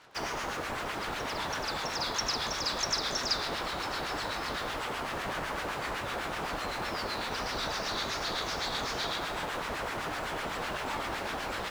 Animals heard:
Black-throated Blue Warbler, Ovenbird